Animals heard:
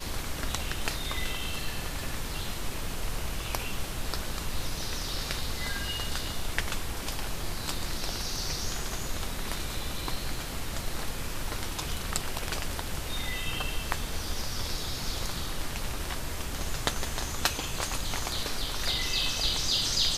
Black-and-white Warbler, Black-throated Blue Warbler, Chestnut-sided Warbler, Ovenbird, Red-eyed Vireo, Wood Thrush